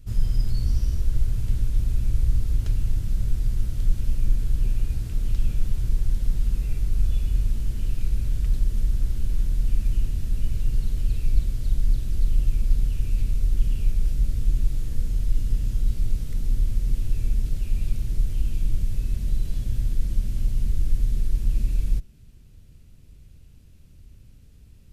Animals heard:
American Robin, Black-and-white Warbler, Black-throated Green Warbler, Hermit Thrush, Ovenbird